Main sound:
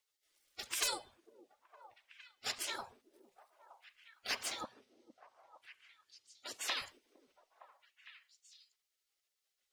sneeze